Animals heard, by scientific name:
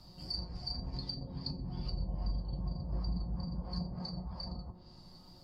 Gryllus campestris